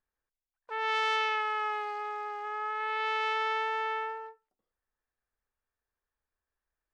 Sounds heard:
trumpet, brass instrument, musical instrument, music